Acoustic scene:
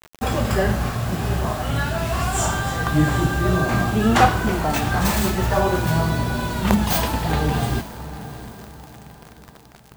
restaurant